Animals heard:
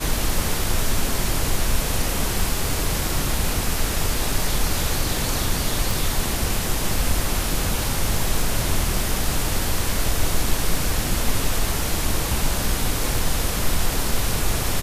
Ovenbird